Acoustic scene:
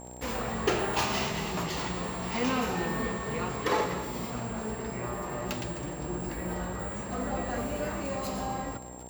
cafe